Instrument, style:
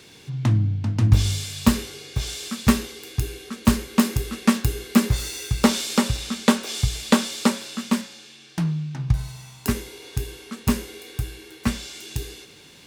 drum kit, rock